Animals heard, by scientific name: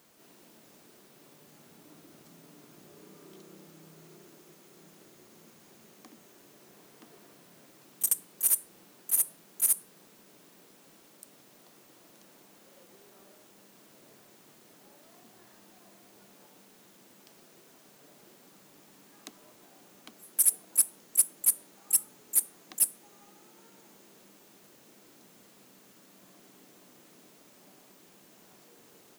Liara magna